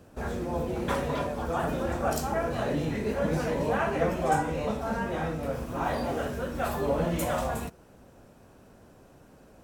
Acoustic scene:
crowded indoor